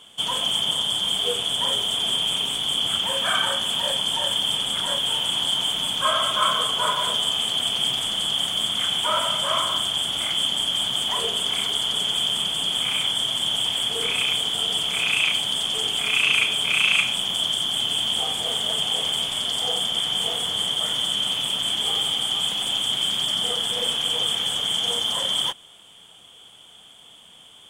Night ambiance in a central Spanish country house: distant dog barkings, crickets chirping, frogs croaking every now and then. Recorded near Madrigal de la Vera (Cáceres Province, Spain) using Audiotechnica BP4025 > Shure FP24 preamp > Tascam DR-60D MkII recorder.